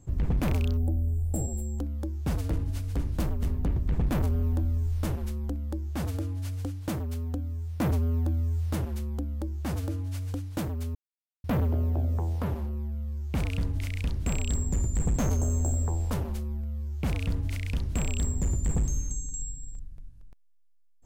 Creepy drum loop
African-resemblant drum loop
loop, drum, distorted